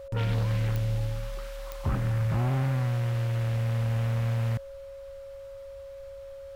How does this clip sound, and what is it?
res out 11
In the pack increasing sequence number corresponds to increasing overall feedback gain.
computer-generated, chaos, automaton, feedback-system, neural-oscillator, synth